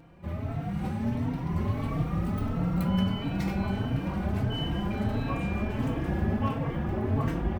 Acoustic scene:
bus